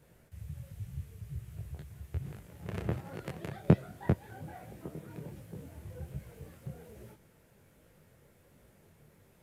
crackle fx
i went to a zoo and recorded a few things
crackle, fx, noise